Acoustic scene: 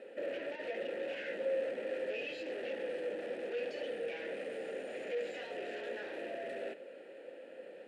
subway